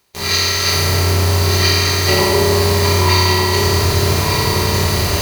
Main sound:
sniff